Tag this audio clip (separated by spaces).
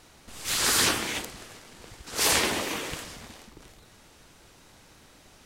clothes clothing cotton curtain curtains structure synthetic textile texture